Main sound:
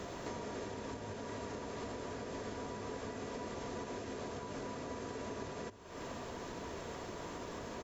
fan